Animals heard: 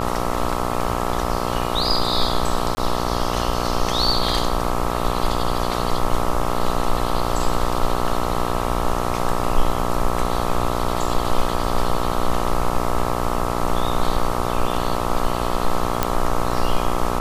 Eastern Phoebe, Ovenbird, Red-eyed Vireo, Unknown Mammal